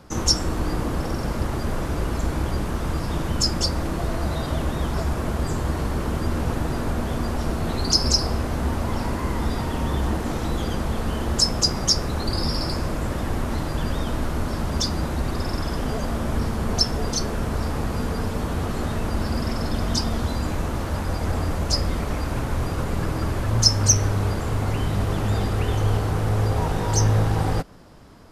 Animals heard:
Rufous-capped Warbler